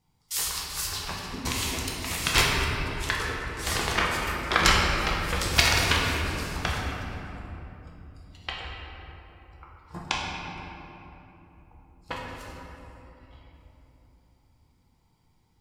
Opening letter and handling paper
Opening a letter, taking the paper out and handling it
recorded with sennheiser 416 on zoom H4N pro
letter, paper, paper-handling